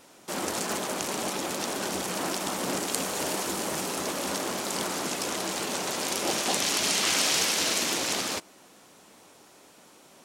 FX - cascada de piedras
stonefall, stone, fall